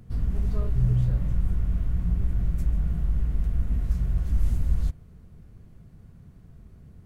Train ambience
Train pulls up from a station and drives to the next station. On the background you hear people speak. When the train arrives at the next stop you hear a few announcements in Dutch and the train slowing down. Door opens and people walk in and out. People cough, talk loudly for a second and the train goes to the next stop.